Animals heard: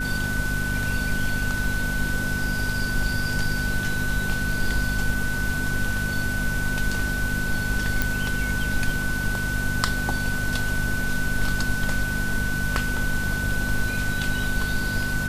Black-throated Blue Warbler, Blue Jay, Dark-eyed Junco, Swainson's Thrush